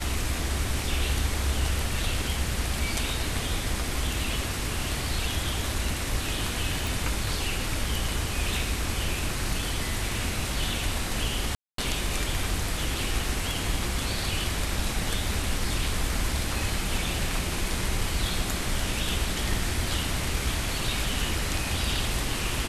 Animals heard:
Eastern Wood-Pewee, Red-eyed Vireo, Scarlet Tanager